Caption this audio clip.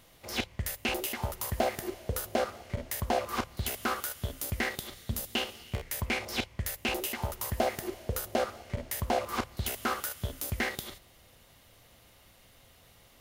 gify - dnb loop jam14
160 BPM techno/dnb drum loop